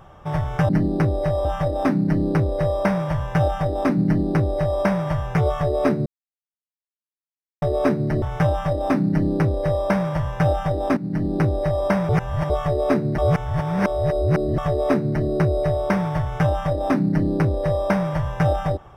8 bit game loop 008 simple mix 3 long 120 bpm
music, 8bitmusic, 8-bit, loop, 8-bits, electro, drum, mario, sega, bass, nintendo, loops, gameboy, bpm, 8, game, josepres, 120, gamemusic, beat, free, 8bit, electronic, gameloop, synth, bit